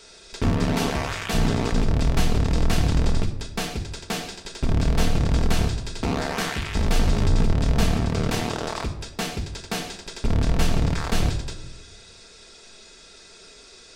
drilla Rendered
sample of bass